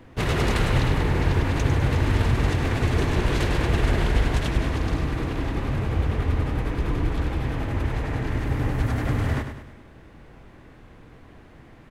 Morphagene Carwash Reel
Every carwash is a little noise show!
This recording was made with a Zoom H6 (Mid-Side capsule installed) and captures the sounds of an automated carwash in action. Jets of water, rotating brushes and blasts of hot air are all included in this Morphagene-formatted Reel.
Have fun, and happy patching!
carwash, field-recording, Morphagene